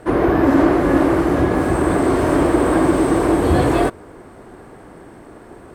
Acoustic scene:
subway